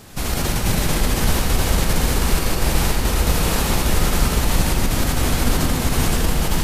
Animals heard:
Blackburnian Warbler